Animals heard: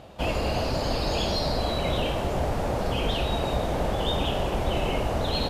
Brown Creeper, Eastern Wood pewee, Pine Warbler, Red-eyed Vireo